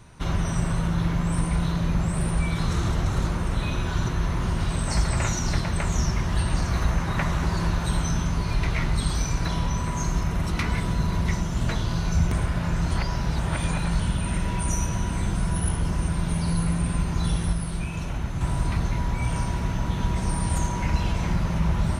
metal gate with birds behind it
Kind of a weird sound! Birds behind a large metal garage door in Brooklyn. Recorded with an iPhone. Also wind and street noise. Good luck using this one!
field-recording, gate, street